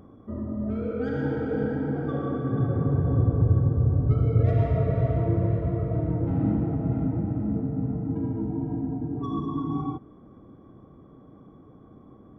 archi soundscape melancholy2
Synthesized scraping and howling sounds.
synthesized, scraping, howling, sounds